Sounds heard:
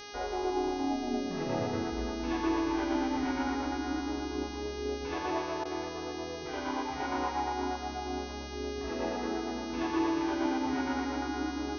piano, keyboard (musical), musical instrument, music